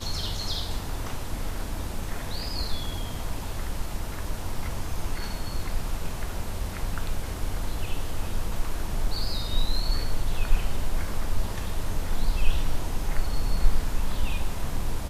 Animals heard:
Black-throated Green Warbler, Eastern Wood pewee, Ovenbird, Red-eyed Vireo